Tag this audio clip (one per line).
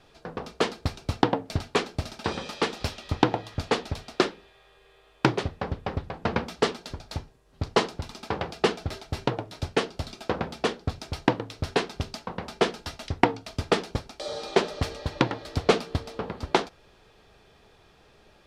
shark
jazz
manikin
london
samples
producer
space
free
ace
time
drum
robot